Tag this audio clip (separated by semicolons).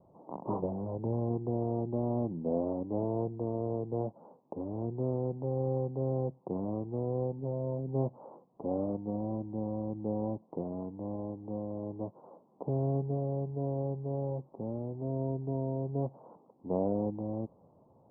song; music-box; musical; meloday; dream; chorus